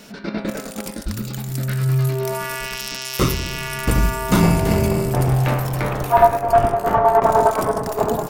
Another attempt at making the sound of a transformer, with the elements rearranged into a (hopefully) more logical order.